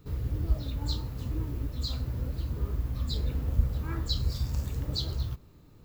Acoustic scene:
park